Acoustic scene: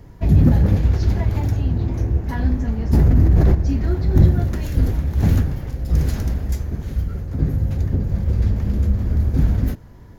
bus